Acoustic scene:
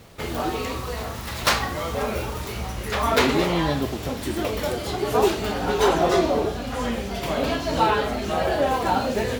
restaurant